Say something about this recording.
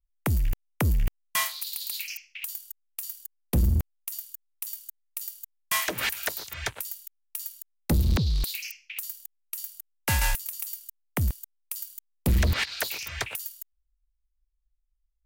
A loop of glitchy percussion, suitable for rage or leftfield trap.
drums, glitch, 110-bpm, noise, trap